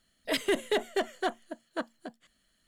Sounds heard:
giggle, laughter, human voice